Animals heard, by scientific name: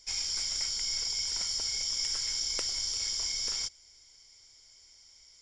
Physalaemus marmoratus